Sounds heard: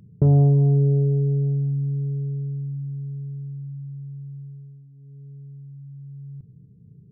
bass guitar, guitar, plucked string instrument, musical instrument, music